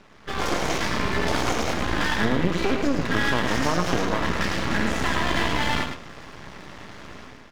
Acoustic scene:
restaurant